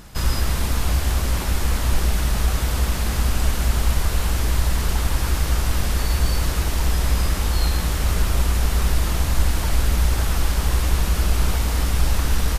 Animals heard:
Black-throated Green Warbler, Hermit Thrush